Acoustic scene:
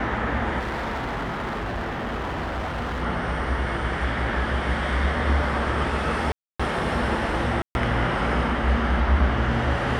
street